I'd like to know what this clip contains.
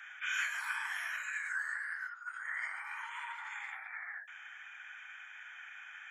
Zombie Growl (Short)
This is a copy of my first uploaded sound, "Zombie Growl" except this version gets rid of the gasp or moan or whatever you wanna call it from the beginning of the track.
beast, creature, creepy, dead, evil, gasp, gasping, ghoul, groan, growl, growling, horror, moan, monster, roar, scary, snarl, snarling, undead, voice, zombie